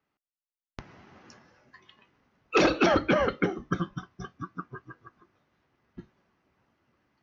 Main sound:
cough